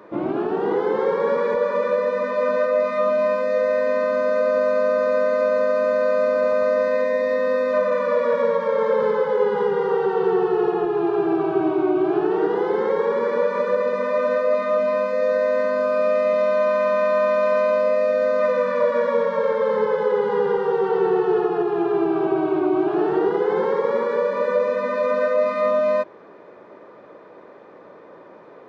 Siren Is Low
This is A Siren